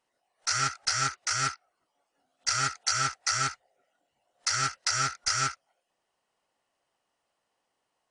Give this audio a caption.
cell-phone-vibrating
Nokia 3595 vibrating
vibrate, vibration, cellphone, cell, mobile, vibrating